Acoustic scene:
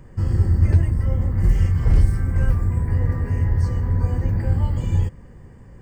car